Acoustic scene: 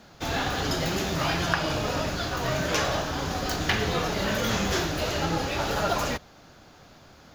crowded indoor